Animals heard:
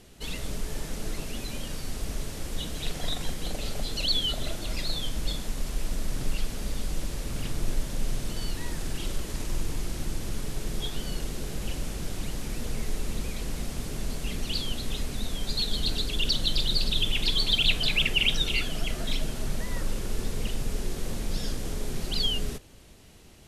Chinese Hwamei, Hawaii Amakihi, House Finch